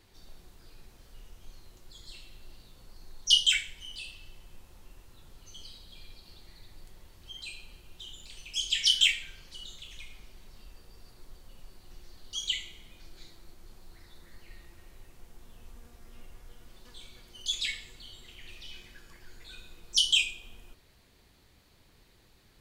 Lake King William Ambience
Morning ambience beside Lake King Willam, Tasmania: Grey Shrike-thrush, raven, wind increasing at 0.30, occasional rain drops. Recorded at 11.30 am, 27 Feb 2014 with Marantz PMD661, using a Rode NT55.
Lake-King-William, Tasmania